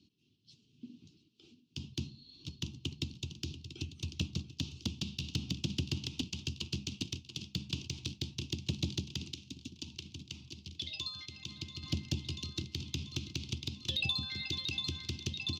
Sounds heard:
keyboard typing, phone ringing